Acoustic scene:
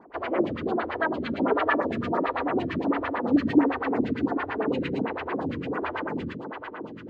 cafe